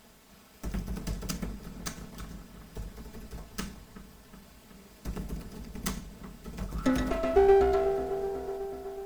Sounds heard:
keyboard typing, phone ringing